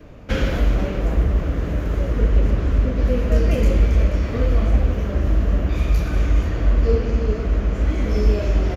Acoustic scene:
subway station